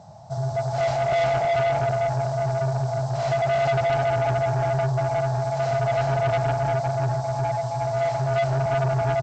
4X low brushby
Cross fading highs over rumbling lows. It loops okay.
Just scraping a guitar string and adjusting it in Audacity.
brush, effect, pan, sfx, sound, sweep, swish, swoosh, whoosh